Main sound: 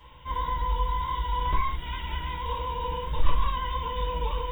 mosquito